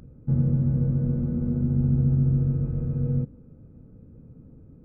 rev spaceship drone full wet resample 3 - deep
A deeper, more background version (lowered by convolving through a drum n bass kick drop fx from a song I did) - recording of a saucepan lid span on a ceramic tiled floor, reversed and timestretched then convolved with reverb.
All four samples designed to be layered together/looped/eq'd as needed.
background, space, fx, timestretched, drone, metallic, spaceship, grating, processed, reverb